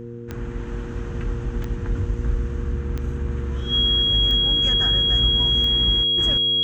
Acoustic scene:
car